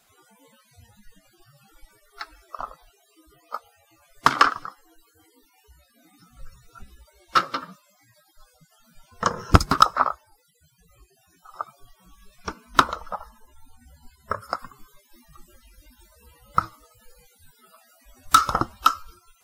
item fall drop
tossing and dropping a toilet paper dowel
drop, fall